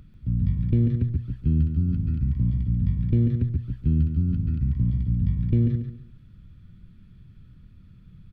FunkBass GrooveLo0p G#m 12
Funk Bass Groove | Fender Jazz Bass